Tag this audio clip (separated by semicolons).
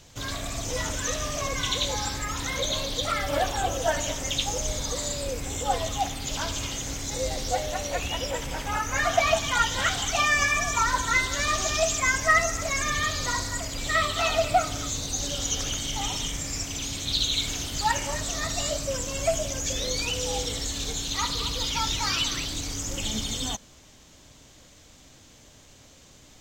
ambience; Ambisonic; Ambix; field-recording; garden; Harpex; second-order; Soundfield; soundscape; ST450